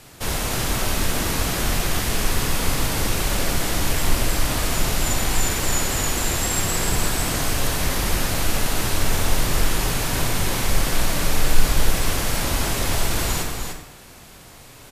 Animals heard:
Golden-crowned Kinglet